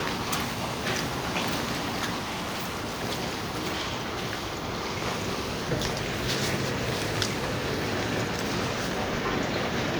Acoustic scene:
residential area